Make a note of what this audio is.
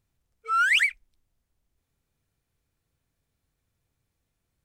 Slide Whistle up 01
Slide Whistle - effect used a lot in classic animation. Pitch goes up. Recorded with Zoom H4
silly, soundeffect, whistle